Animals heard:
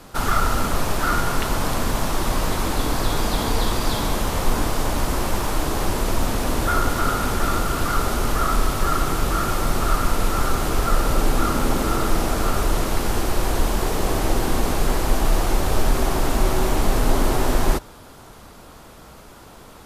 American Crow, Ovenbird